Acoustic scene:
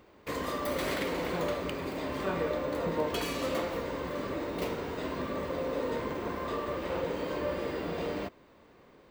restaurant